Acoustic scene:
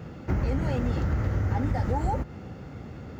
car